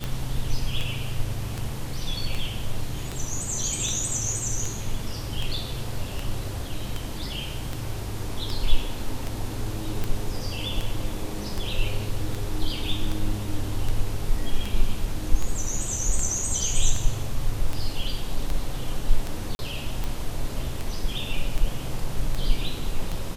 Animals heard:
Black-and-white Warbler, Red-eyed Vireo